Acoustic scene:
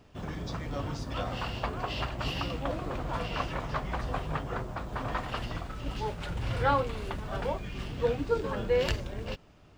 crowded indoor